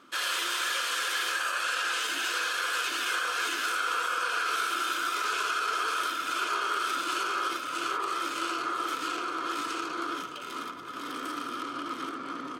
Cappuccino coffee steamer throating. - 01-04
espresso machine steaming or frothing milk, (was ment for a malfunction machine in the movie)
steam-wand, espresso-machine